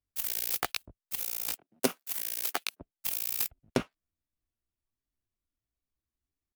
Abstract Percussion Loop made from field recorded found sounds